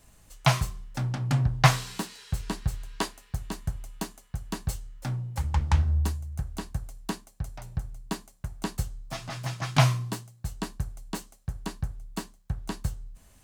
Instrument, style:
drum kit, latin